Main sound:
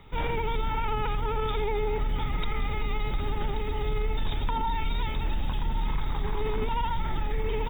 mosquito